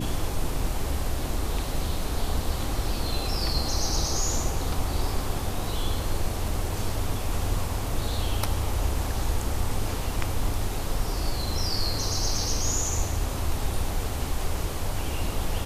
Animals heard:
Black-throated Blue Warbler, Eastern Wood pewee, Ovenbird, Red-eyed Vireo, Scarlet Tanager